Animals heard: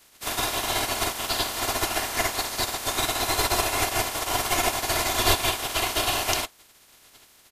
Blackburnian Warbler, Eastern Wood pewee, Ovenbird, Red-eyed Vireo, Veery